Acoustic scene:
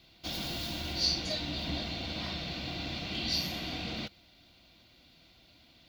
subway